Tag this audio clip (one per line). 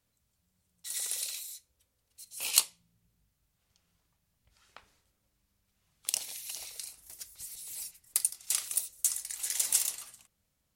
alba
cinta
construcci
flex
flexometer
il
midiendo
n
tape